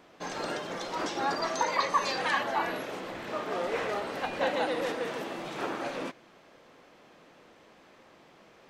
A walk through the streets of Toronto's Kensington Market, on 1 May 2012. Recorded with a H4N and Sennheiser MKE400 stereo condenser microphone.